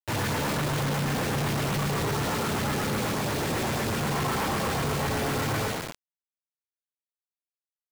February 14, 2010 Chinese New Years Day in San Francisco. The year of the Tiger! (SF Ca. USA.)
field-recording, fire-crackers, purist, chinese, new-year